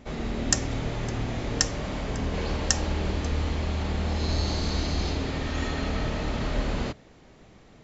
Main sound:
valve